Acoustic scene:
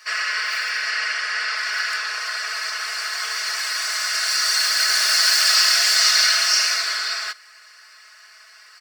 street